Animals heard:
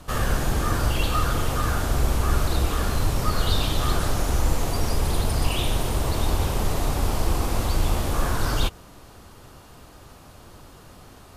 American Crow, Black-throated Blue Warbler, Brown Creeper, Red-eyed Vireo